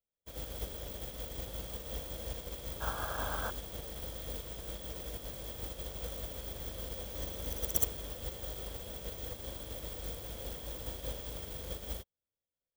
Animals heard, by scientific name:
Pholidoptera littoralis